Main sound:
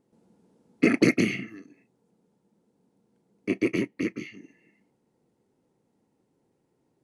throat clearing